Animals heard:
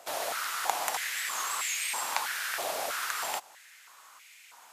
Black-and-white Warbler, Golden-crowned Kinglet